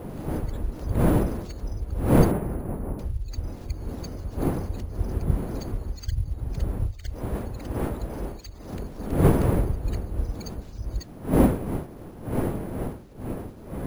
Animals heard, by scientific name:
Gryllus pennsylvanicus